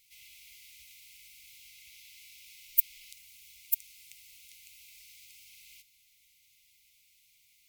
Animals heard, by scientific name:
Poecilimon ornatus